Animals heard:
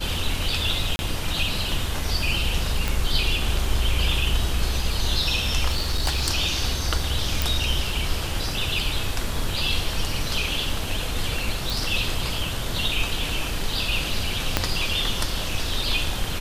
Black-throated Blue Warbler, Indigo Bunting, Ovenbird, Red-eyed Vireo